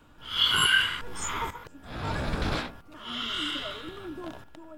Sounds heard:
breathing, respiratory sounds